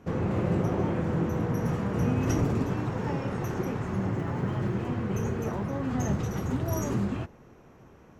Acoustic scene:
bus